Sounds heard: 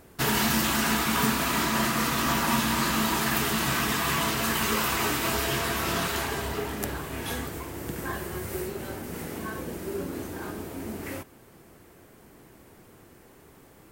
toilet flushing